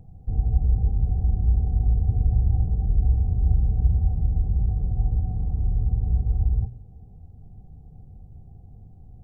Dark low frequency cosmic drone